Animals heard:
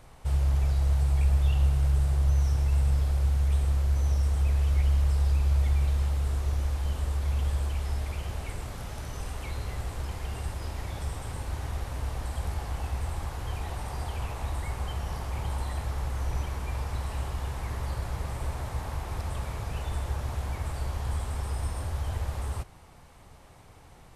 Gray Catbird